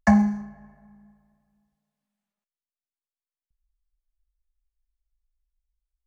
Metal Timbale 019
drum, god, home, kit, pack, record, timbale, trash